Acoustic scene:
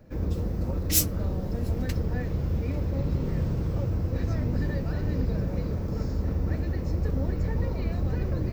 car